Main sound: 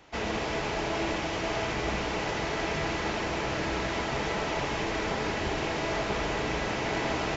fan